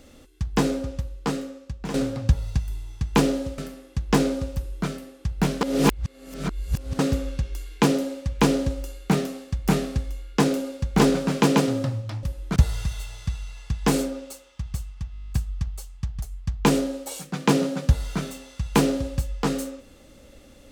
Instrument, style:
drum kit, rock